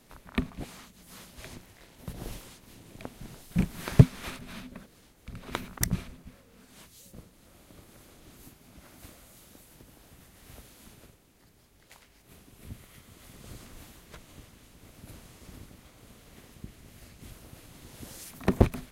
moving in bed sheets.
recorded with: Zoom H2n
bed, cosy, lakens, pillow, sheet, sheets